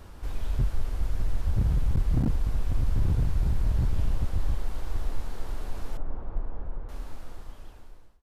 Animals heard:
Red-eyed Vireo